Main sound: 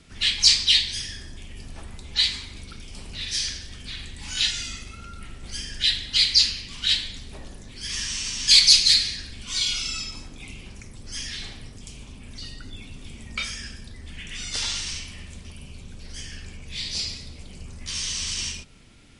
bird chirp